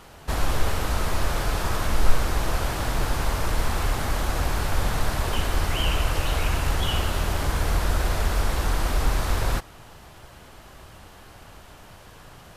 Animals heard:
Scarlet Tanager